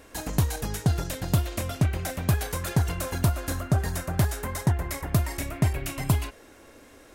A dense and intense stereoloop